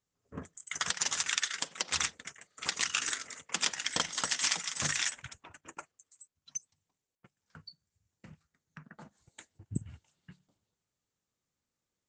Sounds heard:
keychain